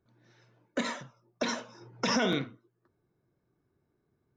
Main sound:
cough